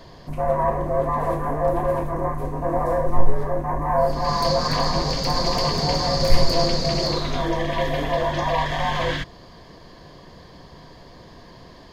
130213 INS Poblenou curiosity a mart
13-02-13 INS Poblenou
The facts line of our ficiton is:
Mars Curisosity moves quietly through the space
Sounds about the communication between Mars Curisosity and the Earth
Entry into Mars atmosphere
Silence: tension moment
Parachute opens
Alarm sound indicating the activity of the motor.
Deceleration motor sounds
Mars Curiosity lands in Mars
Loss of communication with Earth, technical problems with the keyboard
Recovery of communication and general celebration.
Alarm sound indicating robotic movement.
Use of the laser to take samples of the Martian surface.
curiosity, KiiCS, mars, mart, MTG, NASA, Phonos